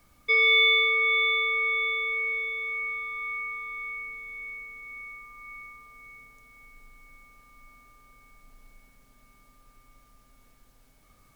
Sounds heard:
musical instrument, music